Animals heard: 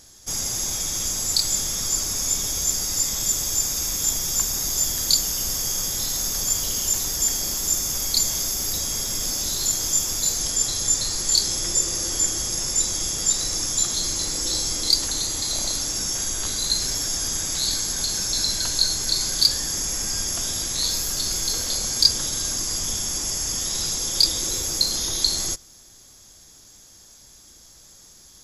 Blue-crowned Trogon, Fasciated Antshrike, Hauxwell's Thrush, Thrush-like Wren